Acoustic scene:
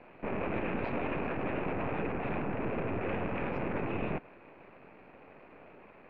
car